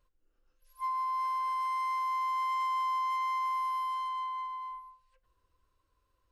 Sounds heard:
wind instrument and woodwind instrument, musical instrument, music